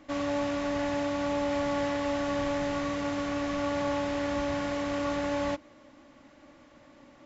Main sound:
fan